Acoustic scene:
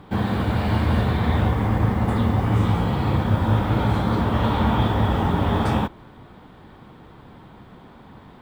residential area